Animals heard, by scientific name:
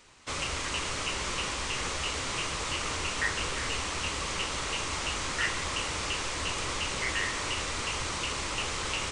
Sphaenorhynchus surdus